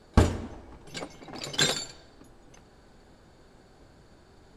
mono field recording made using a homemade mic
in a machine shop, sounds like filename